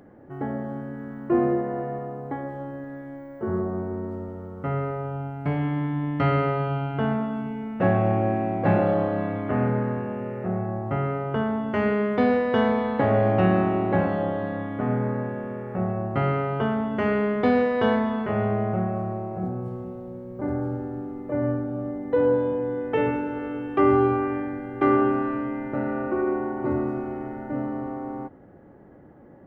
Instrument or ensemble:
solo piano